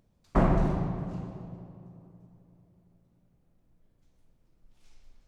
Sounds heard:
slam, door, domestic sounds and home sounds